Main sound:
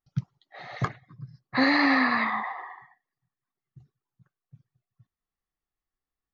sigh